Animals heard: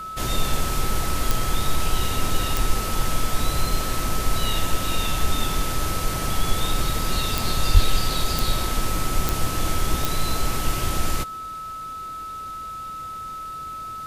Blue Jay, Eastern Wood pewee, Ovenbird